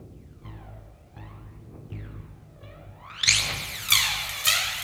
elastic booinnng
Weird sound made with a rubber band
elastic, notes, rubber-band, strange, weird